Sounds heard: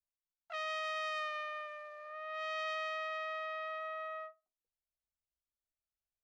trumpet, brass instrument, musical instrument, music